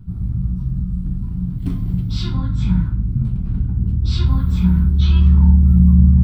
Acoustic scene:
elevator